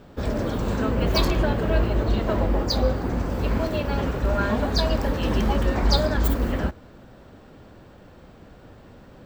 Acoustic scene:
park